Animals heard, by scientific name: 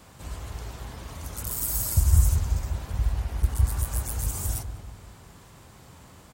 Chorthippus dorsatus